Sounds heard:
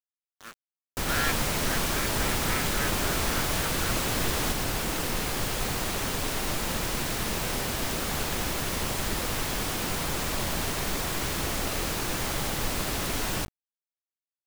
bird, wild animals, animal